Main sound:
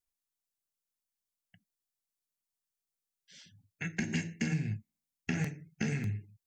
throat clearing